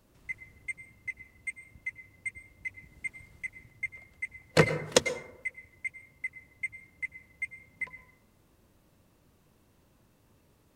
car alarm lights switched on beeps 2
I switched on the car alarm lights. A beeping sound can be heard. Another one.
Recorded with Edirol R-1 & Sennheiser ME66.
alarm, alarmlights, alert, beeping, beeps, blinking, car, direction, light, lights